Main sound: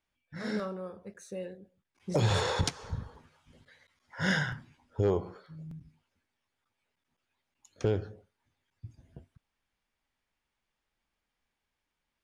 sigh